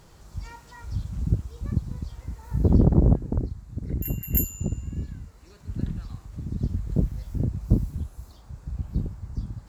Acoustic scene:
park